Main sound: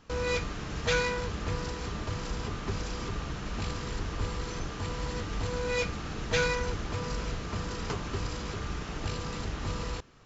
slide rail